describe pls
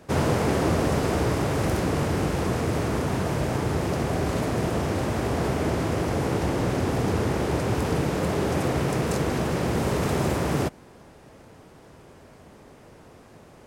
Wind gusts in city park
Winter winds gust through a city park along with occasional bird song and leaf rustle.
Recorded with an ORTF setup Neumann KM184 pair and a Sound Devices MixPre-6 II